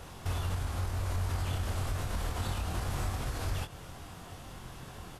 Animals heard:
Red-eyed Vireo